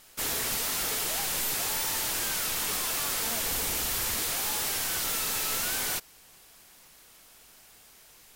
This Sound I Create This In Audacity
hi
Radio, Noise, Sound, Static, Hurricane, Warning